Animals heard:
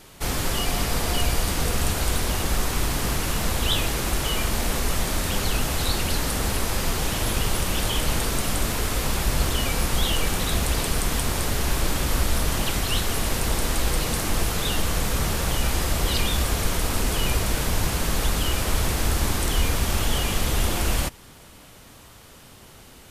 American Robin, Cassin's Vireo, Dark-eyed Junco, Purple Finch